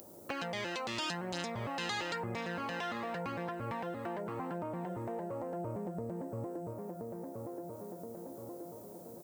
Semi-generative analog synth sequence (with delay) in random keys.
One of a set (a - h)
Matriarch self-patched & sequenced by Noodlebox
minimal post-processing in Live
132bpm, arp, electronic, loop, melody, modular, psychedelic, sequence, stereo, synth, synthesizer, techno, trance